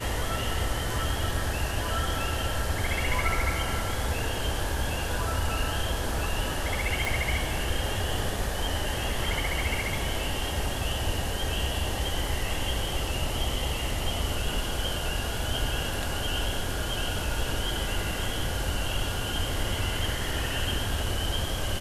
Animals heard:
Canada Goose